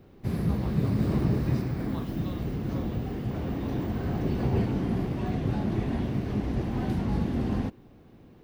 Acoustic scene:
subway